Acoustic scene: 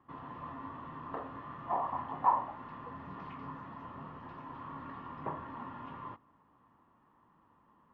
restroom